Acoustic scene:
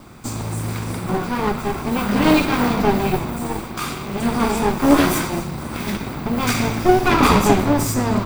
cafe